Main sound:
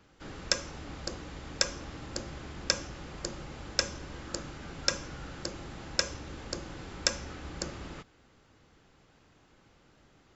valve